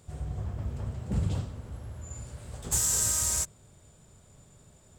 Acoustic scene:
bus